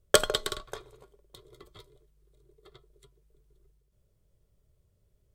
Tin can hitting the ground and rolling to a stop